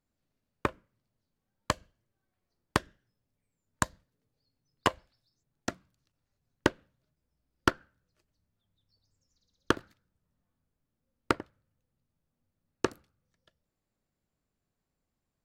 chopping wood with axe
The sound of chopping wood outside with a metal axe multiple times at different speeds and intensities
metallic, OWI, spring